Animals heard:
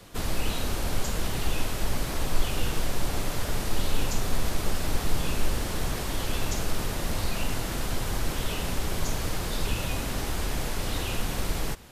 Red-eyed Vireo